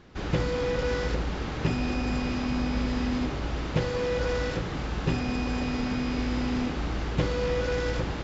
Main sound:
slide rail